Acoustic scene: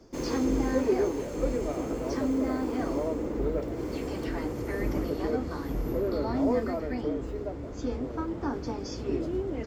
subway